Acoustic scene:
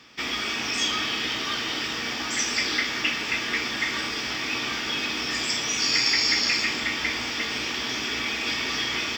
park